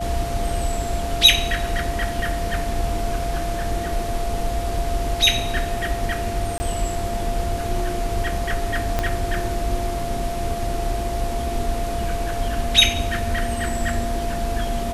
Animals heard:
American Robin